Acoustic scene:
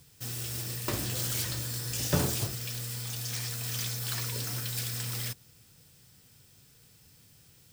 kitchen